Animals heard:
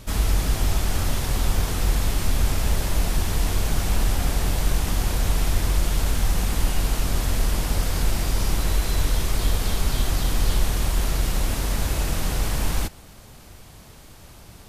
Black-throated Green Warbler, Ovenbird